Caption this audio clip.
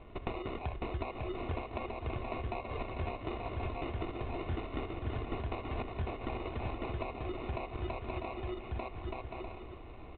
gify - dnb loop jam14
160 BPM techno/dnb drum loop